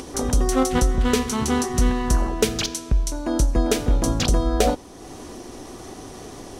Sexy Jazz Loop
I created these perfect loops using my Yamaha PSR463 Synthesizer, my ZoomR8 portable Studio, Guitars, Bass, Electric Drums and Audacity. The music was written and performed by me.